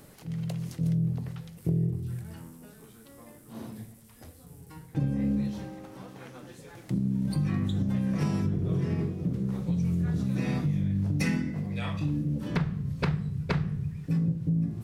Preparing for music performance. Some bass notes, guitar chords and drum hits. Recorded with Zoom H1 at Music Contest at Košice.